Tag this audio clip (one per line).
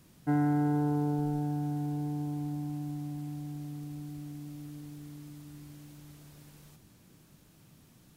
collab-2
el
guitar
Jordan-Mills
lo-fi
lofi
mojomills
tape
vintage